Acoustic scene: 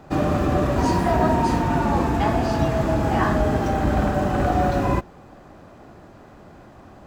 subway